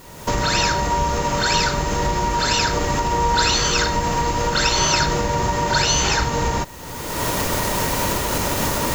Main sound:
slide rail